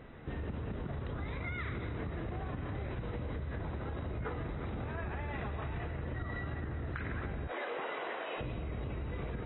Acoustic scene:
park